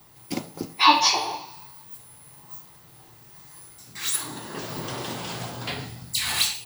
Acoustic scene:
elevator